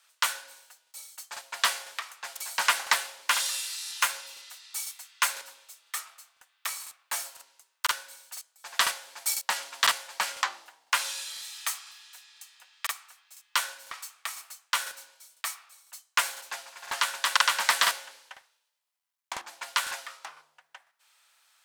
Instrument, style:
drum kit, reggae